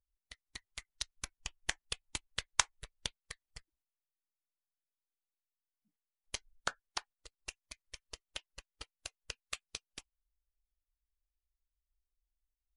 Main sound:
clapping